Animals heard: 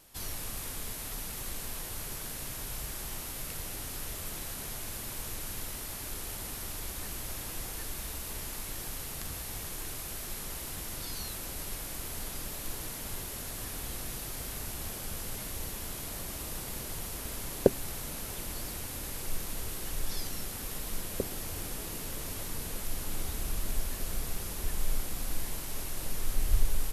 Hawaii Amakihi